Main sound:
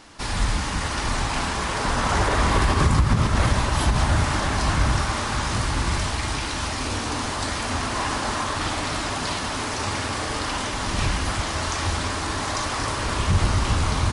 stream or river